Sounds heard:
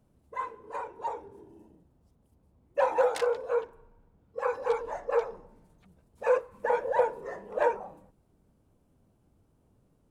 bark, dog, domestic animals and pets, animal